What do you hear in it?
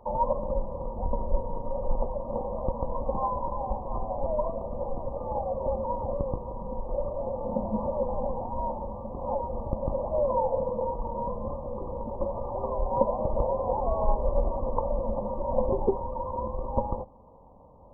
electronic generated sonic object non human female voices modulations sample 1
electronic algorithmic sonic objects
non-human-voices-modulation, female-voices, electronic-sound